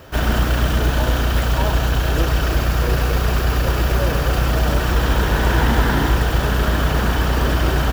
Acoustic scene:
street